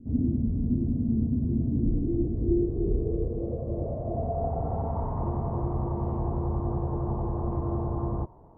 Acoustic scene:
car